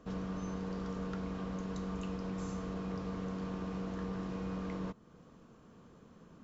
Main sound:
pump